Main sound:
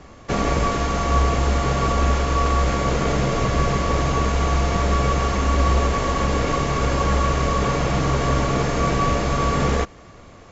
fan